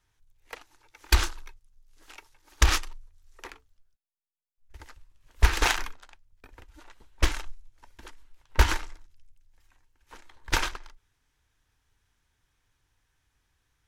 bucket of ice put down on carpet thud rattly
carpet, ice, rattly, down, bucket, thud, put